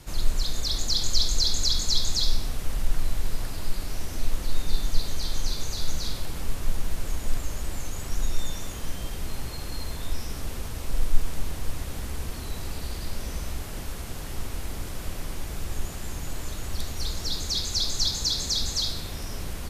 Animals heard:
Black-and-white Warbler, Black-capped Chickadee, Black-throated Blue Warbler, Black-throated Green Warbler, Ovenbird